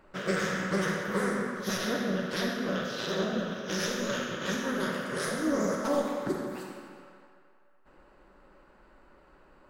Baby Zombie
I reversed my voice and pitched it so that it sounds like newborn's zombie like.
child, baby, infant, newborn, kid, cry, unhappy, scream, ambient, crying, ghost, dark, horror